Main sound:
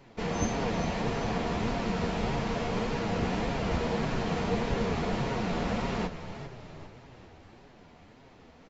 fan